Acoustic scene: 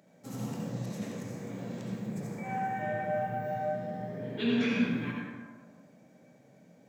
elevator